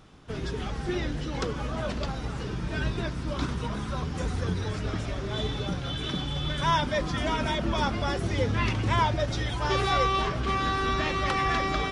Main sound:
bus